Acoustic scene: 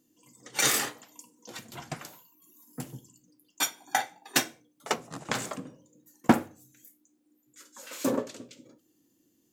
kitchen